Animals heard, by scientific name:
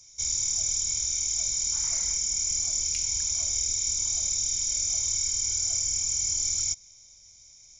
Boana albopunctata, Physalaemus cuvieri